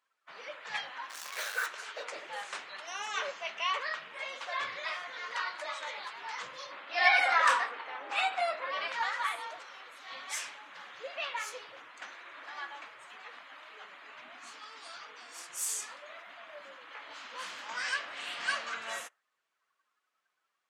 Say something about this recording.
Ambience of children at a playground in a stripcenter mall in Santiago de Chile.
Recorded on a MixPre6 with LOM Usi Pro microphones.